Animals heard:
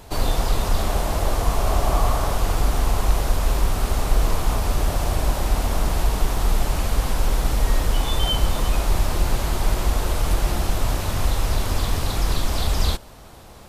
Hermit Thrush, Ovenbird